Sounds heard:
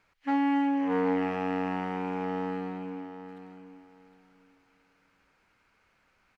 wind instrument and woodwind instrument, musical instrument, music